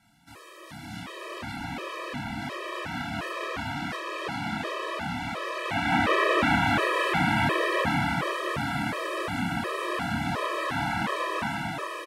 walkdeepsand wavesandwater
walking at a medium speeding in an ocean side park
beach, feet, footsteps, ocean, steps, walking, water